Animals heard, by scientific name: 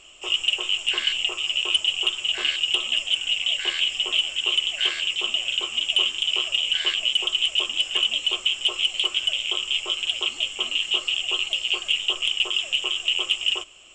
Boana bischoffi, Boana faber, Leptodactylus latrans, Physalaemus cuvieri, Scinax perereca